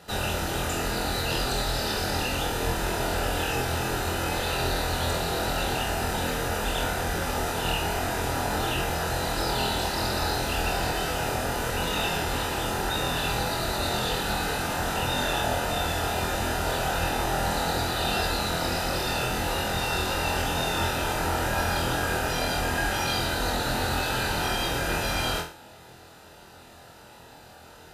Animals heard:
Black-throated Blue Warbler, Blue Jay, Dark-eyed Junco, Red-eyed Vireo